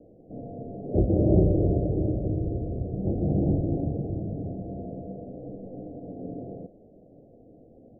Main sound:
vacuum cleaner